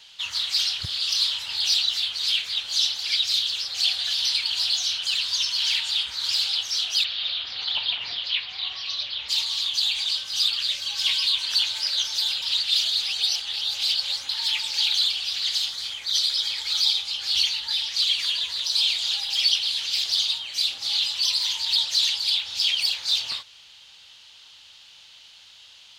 Birds singing at dawn, 6 o'clock, summer in a garden in a residential area, all of the birds in a three close of the microphone.
Recorded with a Soundfield SPS200 microphone in a Sound Devices 788T recorder, processed in Nuendo 10.3 with Harpex-X
5.1 (L, R, C, Sub, Ls, Rs)